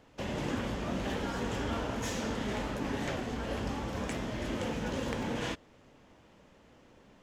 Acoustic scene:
crowded indoor